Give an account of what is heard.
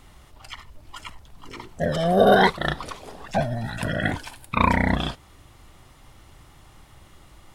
Pig Chewing And Grunting 01
Some pigs eating and then grunting.
animal, chomp, crunch, munching, pigs, swine